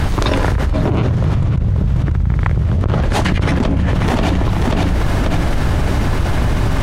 Slide on cloth
cloth, swish, object, metal, hiss, slide, fabric